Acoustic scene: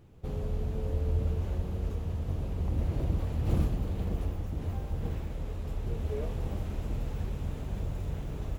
bus